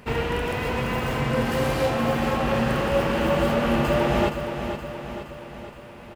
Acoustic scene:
subway station